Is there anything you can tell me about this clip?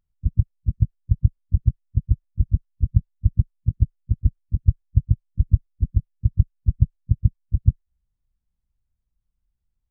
heartbeat-140bpm
A synthesised heartbeat created using MATLAB.
human, heart, synthesised, heart-beat, heartbeat, body